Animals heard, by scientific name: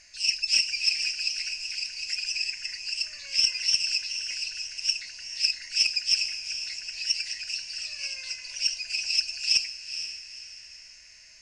Dendropsophus minutus, Dendropsophus nanus, Leptodactylus podicipinus, Physalaemus albonotatus